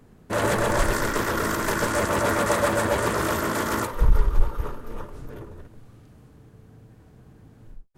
Recording of an electric pencil sharpener.